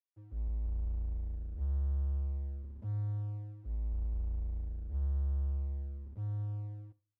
Bass loop for hip hop music